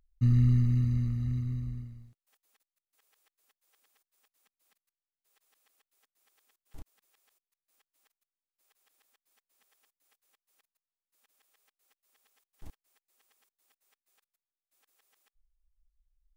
This mantra is for peace